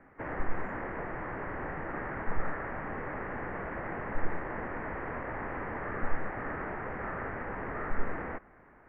Forest Aspen Dawn Wind Ligh
recorded early summer morning in Whiteshell Provincial Park in Manitoba Canada. I would appreciate feedback in regards to quality as I intend on recording and adding more sounds this pack soon.
ambience, forest, light, wind